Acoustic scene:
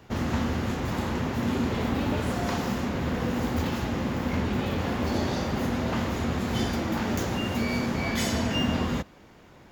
subway station